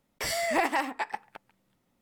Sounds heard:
laughter, human voice